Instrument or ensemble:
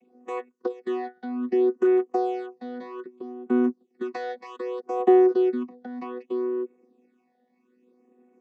acoustic guitar